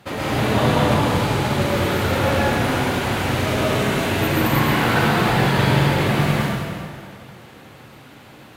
LS 34151 PH ManilaWalk
Walking in Manila, Philippines. (binaural, please use headset for 3D effect).
This binaural audio file is one of the recordings I made in Manila a few days before Christmas 2018, while I was rambling in the shops and in the crowded streets of Divisoria and Baklaran, which are two places where you can find many sellers and vendors who sell everything you’d like to buy...
Here, the record starts inside a shop, and I’m going out to walk in the street.
Recorded in December 2018 with an Olympus LS-3 and Soundman OKM I binaural microphones (version 2018).
Fade in/out and high pass filter at 80Hz -6dB/oct applied in Audacity.
ambience, atmosphere, Baklaran, binaural, buyers, car, city, crowd, Divisoria, engines, field-recording, horns, jeep, jeepney, mall, Manila, motorcycle, noise, people, Philippines, sellers, shops, soundscape, street, streets, talking, town, vehicles, vendors, voices